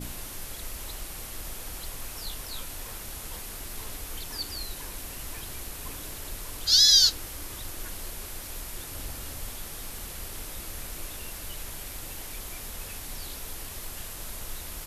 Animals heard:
Hawaii Amakihi